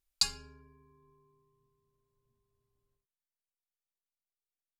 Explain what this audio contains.
Relatively soft impact, glancing blow